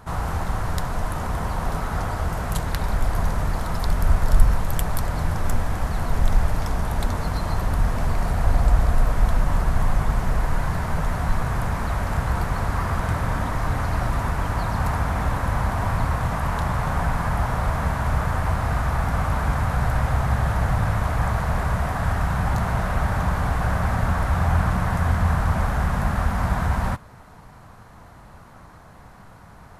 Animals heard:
American Goldfinch